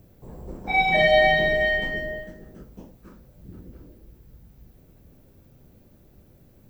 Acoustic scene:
elevator